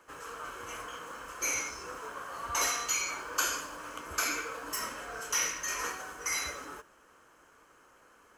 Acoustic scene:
cafe